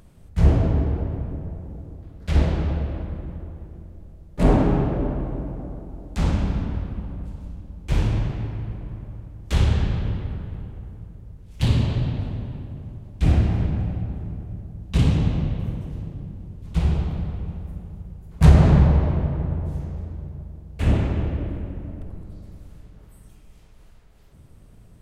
Slow Footsteps With Natural Reverb
Footsteps recorded in a stone chamber with great reverb. It also adds to the sound that the chamber was part of a castle used by the Knights Templar and located right next to the windmills described in Don Quijote. Recorded on a Zoom H4.
castle, chamber, footsteps, majestic, medieval, reverb